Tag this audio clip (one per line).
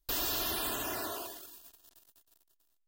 army
artillery
bomb
boom
destruction
explosion
explosive
game
games
military
video
war